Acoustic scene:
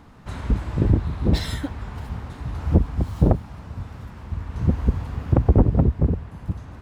car